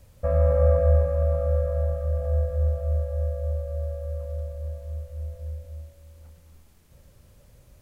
Couv MŽtal Mid
household, percussion